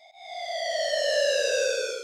uFO-ish
Falling synth sound. Sounds like a UFO. Created in Audacity.